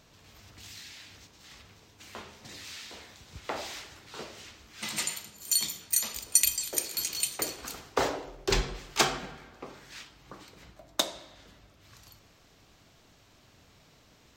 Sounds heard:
door open close, footsteps, keychain, light switch